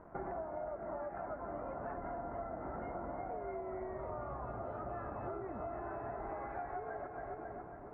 Crowd celebrates 1
A recording I made shortly after Italy beat England in the Euro-Finals 2021. People shouting and screaming, general commotion.
car, crowd, demonstration, shouting, soccer